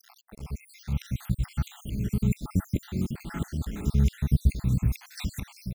Crub Dub (All)
Roots Rasta Raggae 137.00 bpm
Raggae, Roots, 13700, Rasta